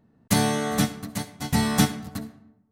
Rhythmguitar Dmaj P107
Pure rhythmguitar acid-loop at 120 BPM
rhythmguitar, 120-bpm, loop, guitar, rhythm, acid